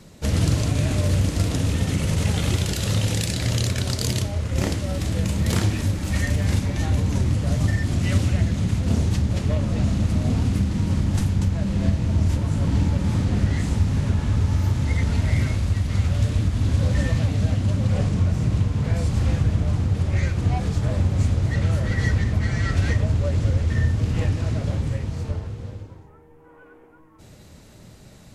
Gettysburg Soundtrack 2008
Special day in Gettysburg PA, sitting at the PUB & Restaurant watching all the cyclists and RV's go by.